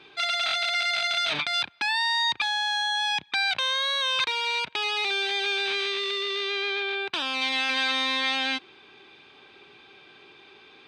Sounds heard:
guitar, plucked string instrument, musical instrument, music